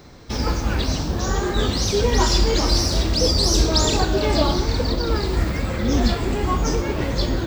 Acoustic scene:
park